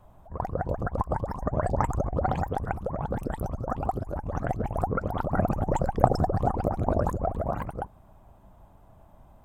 16-1 Gargle close
Gargle in mouth
bathroom, CZ, Czech, gargle, mouth, Panska, water